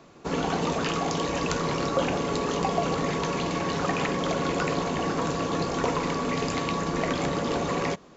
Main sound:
pump